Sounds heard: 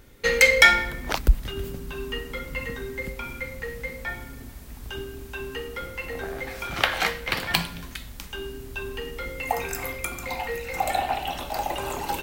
phone ringing, running water